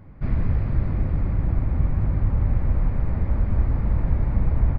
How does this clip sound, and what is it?
An ambient sound, best experienced in
a quiet environment, as the sound is
best enjoyed at a moderate volume level.
Completely manufactured or created with
Audacity with a basic noise file.
There are very slight nuances or
discrepancies with the sound; it it not
a perfect monotone track, given the
initial sample is not a tone but a white
noise sample.